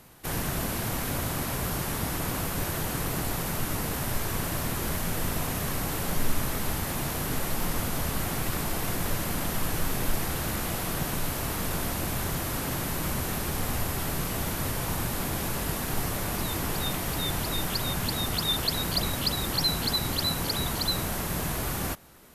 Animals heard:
American Pipit